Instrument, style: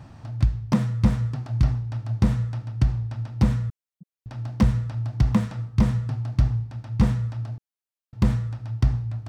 drum kit, rock